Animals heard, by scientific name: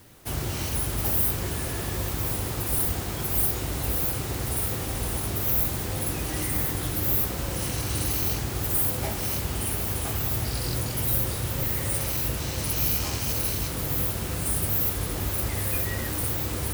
Ephippiger diurnus